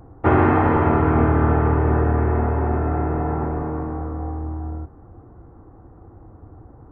a piano recorded with ableton to make it sound dark and scary